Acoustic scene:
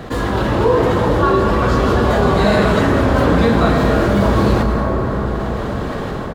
cafe